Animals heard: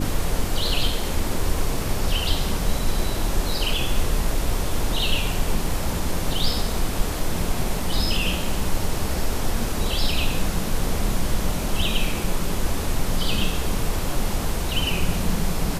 Black-throated Green Warbler, Red-eyed Vireo